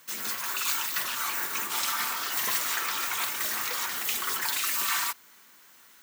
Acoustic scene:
kitchen